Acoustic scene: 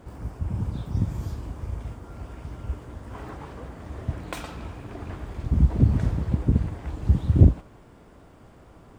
residential area